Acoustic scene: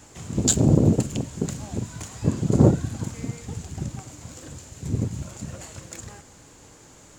park